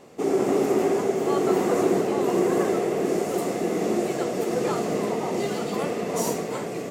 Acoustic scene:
subway